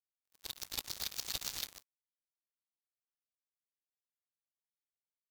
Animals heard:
Ovenbird, Red-eyed Vireo